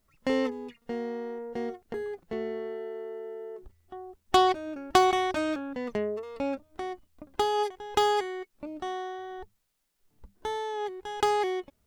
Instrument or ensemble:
acoustic guitar